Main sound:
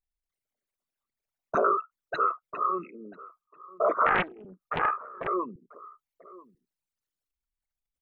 throat clearing